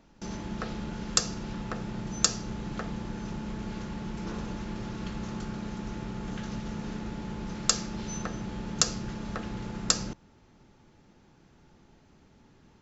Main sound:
valve